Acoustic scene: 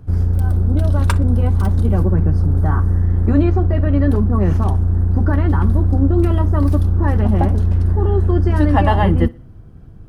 car